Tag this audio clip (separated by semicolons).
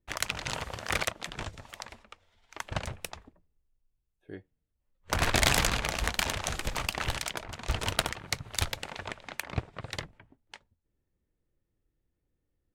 over; tarp; bag; bodybag; pull; plastic; body